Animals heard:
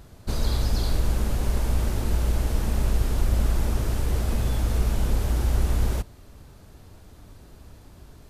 Ovenbird